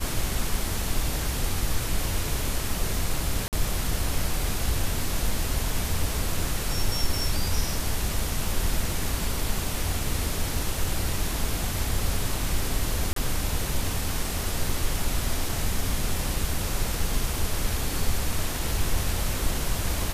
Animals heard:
Black-throated Green Warbler